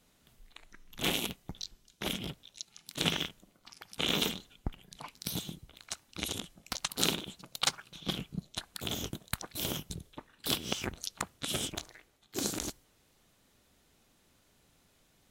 Creature Eat etc.(02) 6/14
Eat, Creature, Growl, Fantasy